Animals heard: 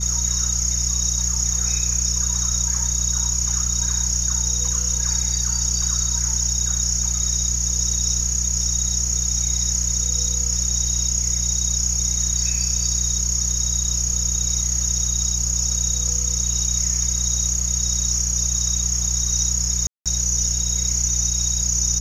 Black-faced Antthrush, Gray-fronted Dove, Great Antshrike, Thrush-like Wren, unidentified bird